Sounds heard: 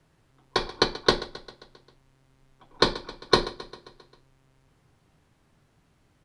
knock, door, domestic sounds and home sounds